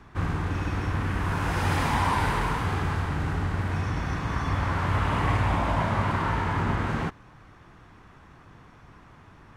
ambience Vienna Burgring tramways cars ambulance drive by
Ambience recording from the street Burgring in Vienna, Austria. With tramways, cars and an ambulance drive-bys.
Recorded with the Zoom H4n.